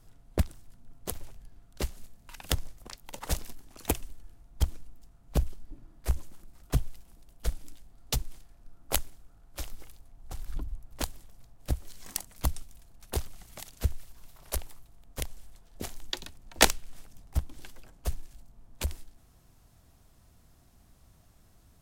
Stomping through the forest. Breaking snapping twigs. rustling leaves